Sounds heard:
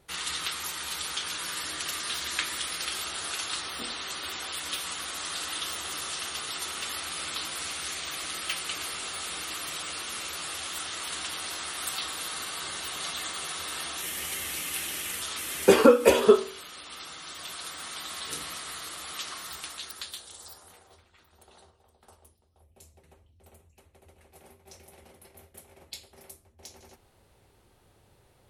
running water